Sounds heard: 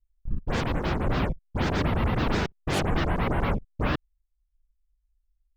scratching (performance technique), musical instrument, music